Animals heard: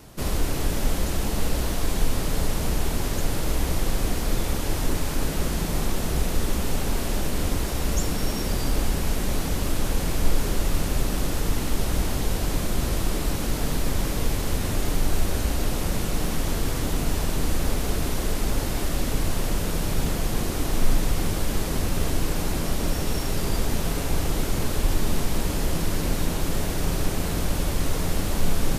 Black-throated Green Warbler